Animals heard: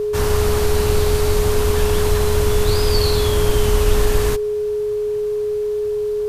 Eastern Wood pewee